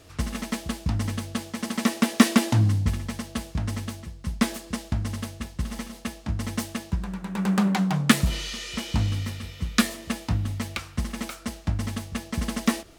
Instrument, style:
drum kit, latin